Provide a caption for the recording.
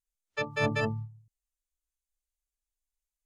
Critical Stop2
Negative computer response indicating an action could not be carried out.
alert, computer, interface, programming